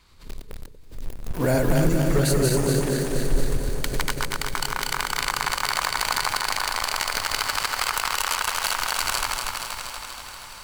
Recorded with a condenser mic, rapidly pressing a condenser mic.